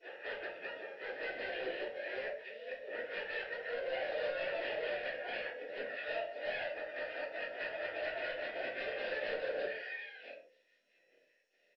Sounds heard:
laughter, human voice